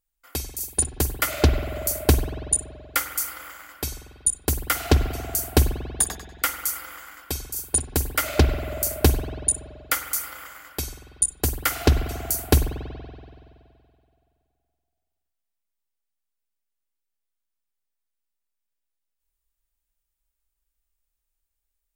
min dub 03
i dont do my dubstep at half-time, hence 70 or 69. (65-75)
did this loop in reason on the redrum.
请创造伟大的东西
drums, dub, dubstep, beat, 138, loop, 69, breaks, minimal